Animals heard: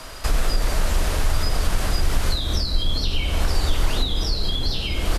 Rufous-breasted Wren